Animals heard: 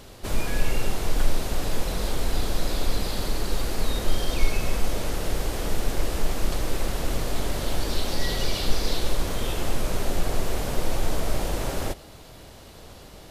Black-throated Blue Warbler, Ovenbird, Pine Warbler, Red-eyed Vireo, Wood Thrush